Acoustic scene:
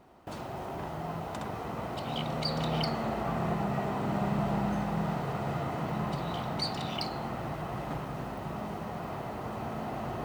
residential area